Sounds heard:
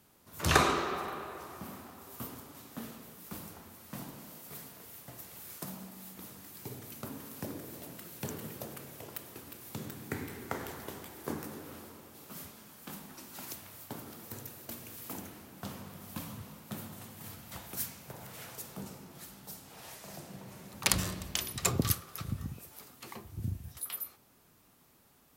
door open close, footsteps, keychain